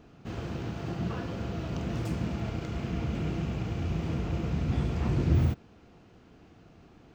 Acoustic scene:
subway